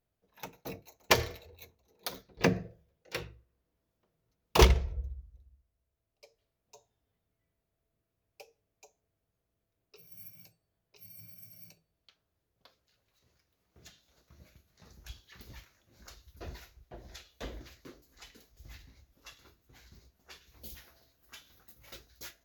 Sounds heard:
bell ringing, door open close, footsteps, keychain, light switch